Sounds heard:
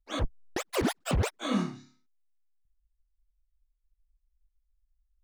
scratching (performance technique), musical instrument, music